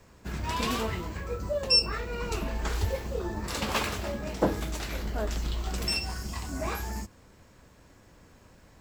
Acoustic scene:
crowded indoor